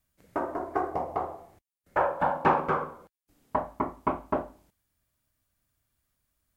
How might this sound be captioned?
Knock Sound
Three different knocks on wood door.
knock, door-knock, wood-door